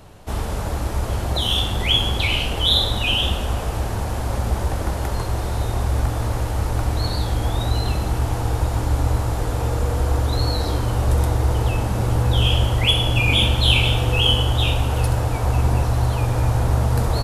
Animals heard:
Eastern Wood-Pewee, Scarlet Tanager